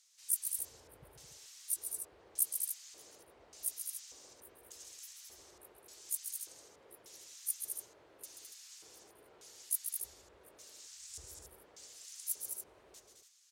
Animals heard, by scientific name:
Pholidoptera griseoaptera